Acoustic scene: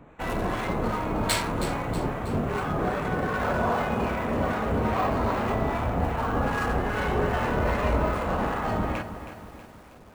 cafe